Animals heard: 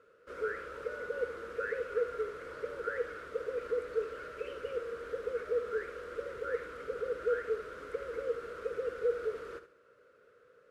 Red-eyed Dove, Slate-colored Boubou